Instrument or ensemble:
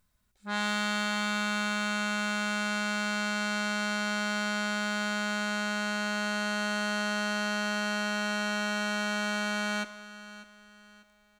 accordion